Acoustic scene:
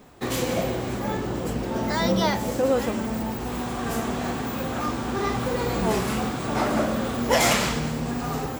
cafe